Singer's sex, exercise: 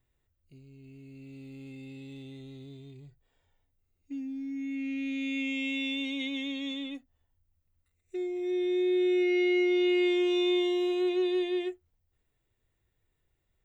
male, long tones